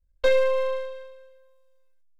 120 Concerta piano 04
layer of piano
piano, string, free, layer, loop, concert